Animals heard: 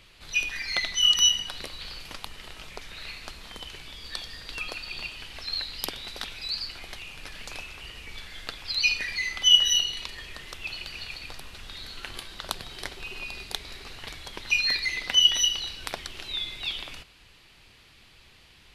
Apapane, Hawaii Amakihi, Iiwi, Red-billed Leiothrix, Warbling White-eye